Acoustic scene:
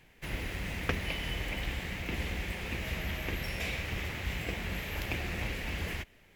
subway station